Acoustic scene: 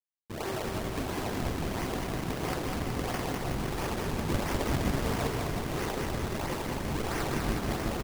park